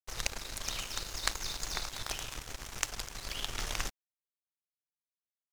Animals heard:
Ovenbird, Red-eyed Vireo